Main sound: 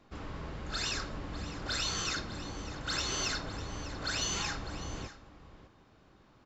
slide rail